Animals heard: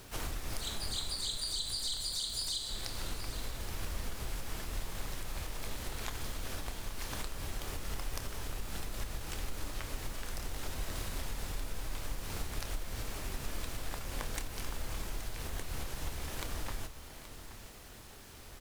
Ovenbird